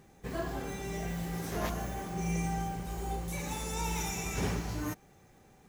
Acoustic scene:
cafe